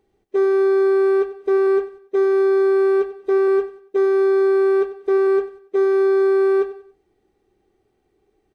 Car Honk MUS 152
horn, car-horn, beep, mus152, car-honk, car, honk